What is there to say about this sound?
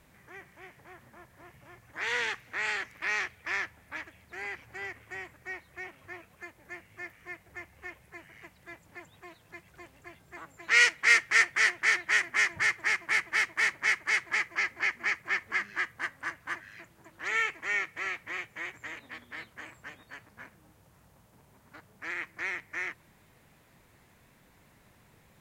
Canards andernos 2014 3
Des canards enregistrés dans le bassin d'Arcachon.
Some ducks I recorded in the South of France (near Bordeaux).